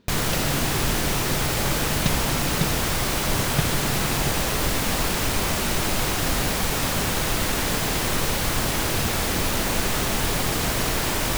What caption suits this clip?
Full recording or microwave popcorn
butter, kernals, microwave, popcorn